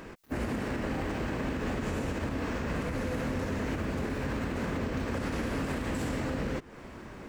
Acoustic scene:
subway station